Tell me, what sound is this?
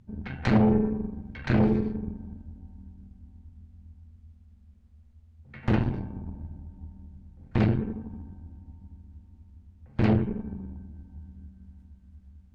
Metallic bass perc
Using a bench vise in a smithy getting bass heavy ambient sounds.
ambient, R, smithy, Roland, ntg3, bass, R26, industrial, vise, de